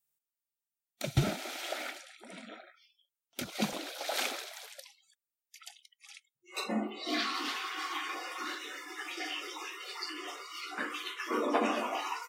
I threw some rocks in lake Camanhe while on vacation. they make sum sweet splashy sounds :) plush my toilet at the end